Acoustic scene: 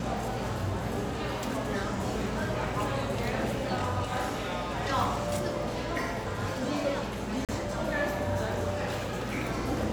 cafe